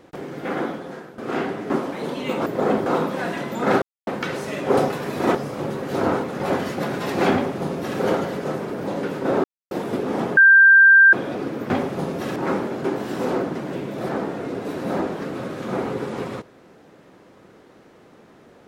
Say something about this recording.
Rollings stairs on Paris Metro
metro, Paris, rolling-stairs